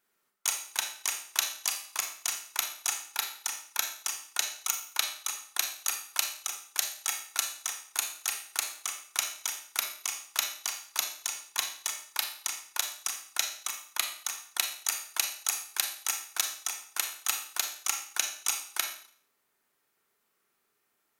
delphis CLOCK FX LOOP 4
clock record in a plastic box
bpm100, clock, delphis, fx, loop, tick, ticking, time